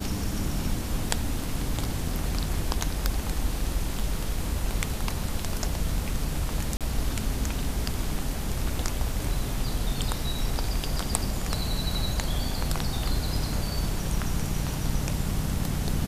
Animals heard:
Winter Wren